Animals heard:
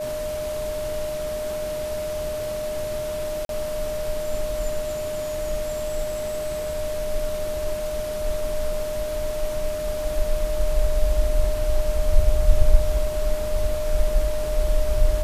Golden-crowned Kinglet